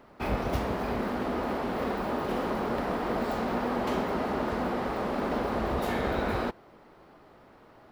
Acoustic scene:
subway station